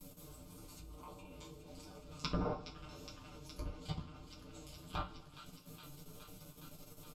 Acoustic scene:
kitchen